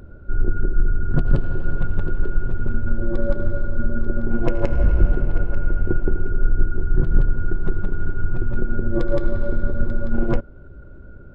a suspended texture with some rhythmical elements